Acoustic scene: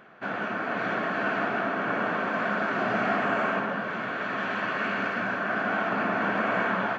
street